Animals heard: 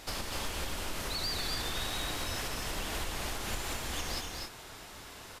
Brown Creeper, Eastern Wood pewee, Red-eyed Vireo